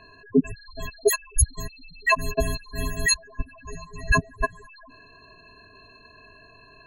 Created by drawing patterns in windows Paint & imported into Bitmaps&Wavs;.